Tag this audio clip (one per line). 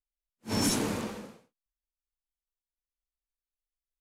Dagger
Magic
Spell
Swing
Swish
Sword
Wind
Wizard